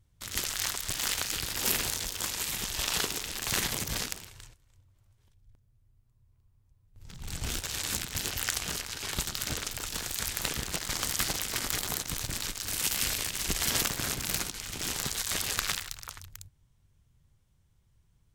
Crunching Sound
This is my first sound I've done. What I use to make the sound was a plastic ziplock bag and just crunching it around.
cracker, crunch, crush